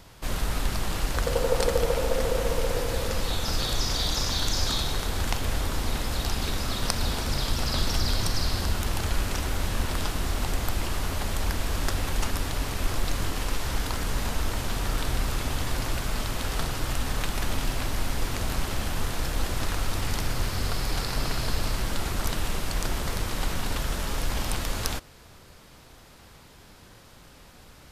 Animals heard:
Ovenbird, Pileated Woodpecker, Pine Warbler